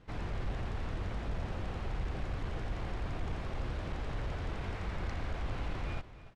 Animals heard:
unidentified bird